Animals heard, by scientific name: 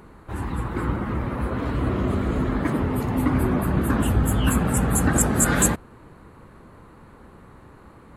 Yoyetta celis